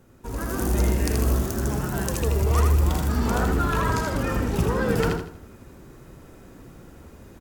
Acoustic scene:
park